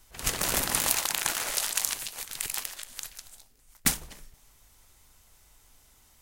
wad up2
rounded, papers, paper